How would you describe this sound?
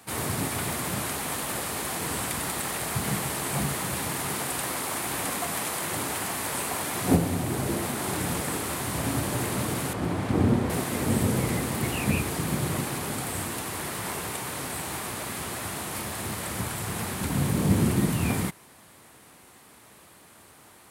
Heavy steady Rain with gently rolling thunder in background.
Please check out also my other recordings of thunderstorms and rain: